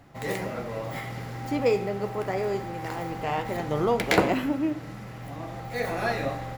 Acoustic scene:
cafe